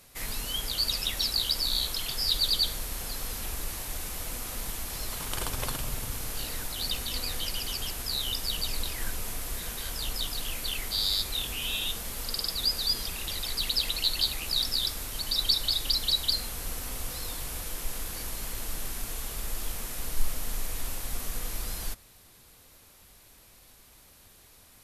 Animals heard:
Eurasian Skylark, Hawaii Amakihi